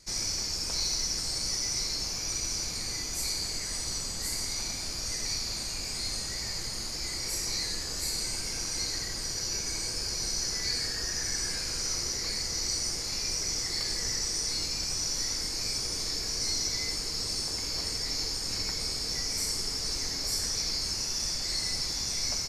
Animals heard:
Amazonian Barred-Woodcreeper, unidentified bird